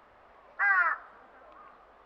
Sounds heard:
crow, bird, wild animals, animal